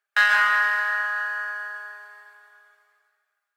Sampling of my electro acoustic guitar Sherwood SH887 three octaves and five velocity levels